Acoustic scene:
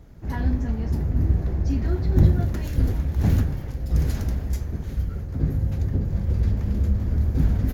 bus